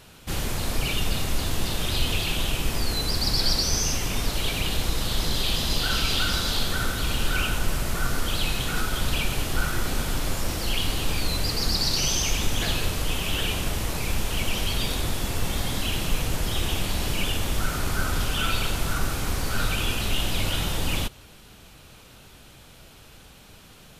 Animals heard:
American Crow, Black-throated Blue Warbler, Eastern Wood pewee, Ovenbird, Red-eyed Vireo